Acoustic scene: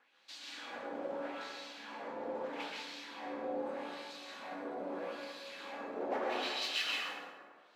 cafe